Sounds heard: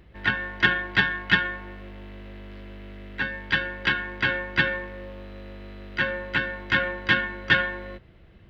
electric guitar, guitar, plucked string instrument, musical instrument, music